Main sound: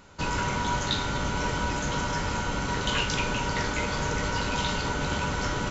pump